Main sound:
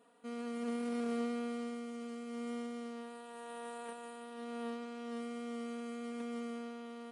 insect buzz